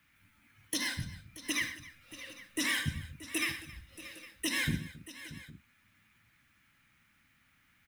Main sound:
cough